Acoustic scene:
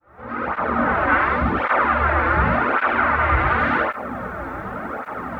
restroom